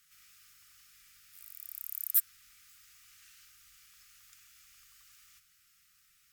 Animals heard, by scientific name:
Poecilimon obesus